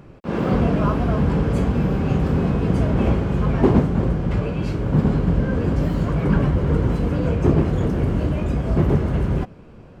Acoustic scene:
subway